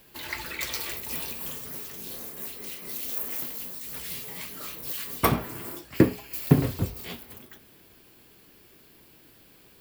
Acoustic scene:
kitchen